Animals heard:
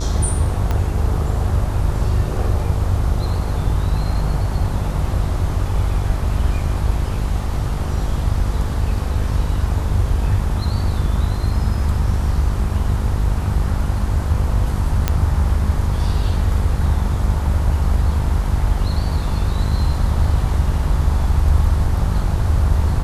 Eastern Wood-Pewee, Gray Catbird, Ovenbird